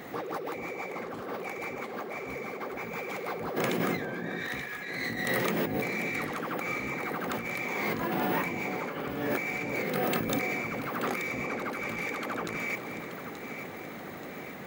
Sounds of Space Invaders arcade game.
UPD: changed the name, it was previously called Galaxian by a mistake
game, sound-sound, buttons, arcade, joystick